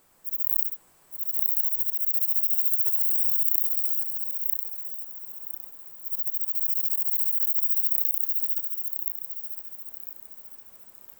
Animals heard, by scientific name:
Platycleis affinis